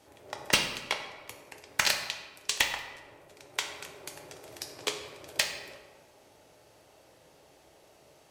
Fire crackles in the fireplace
The sound of a fire burning in the fireplace
burn, burning, crackle, crackling, fire, fireplace, flame, flames, mountains, tatra